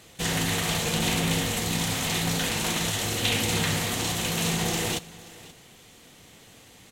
FX SaSc Heavy Water Splashes Canalisation Manhole Cover Splashing Far
Heavy Water Splashes Canalisation Manhole Cover Splashing Far
Canalisation, Cover, Far, Heavy, Manhole, Splashes, Splashing, Water